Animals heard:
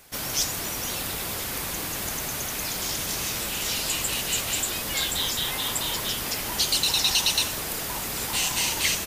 Rattling Cisticola